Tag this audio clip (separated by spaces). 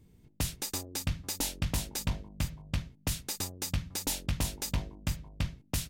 techno electronic synth sample